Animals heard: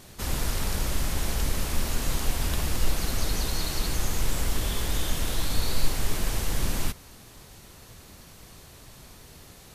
Black-throated Blue Warbler, Nashville Warbler